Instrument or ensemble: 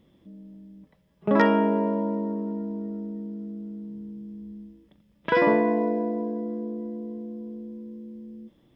electric guitar